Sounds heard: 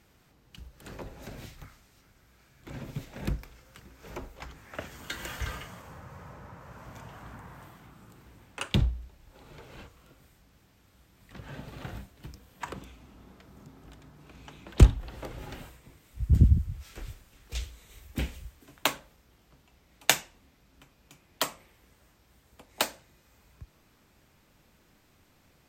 footsteps, light switch, window open close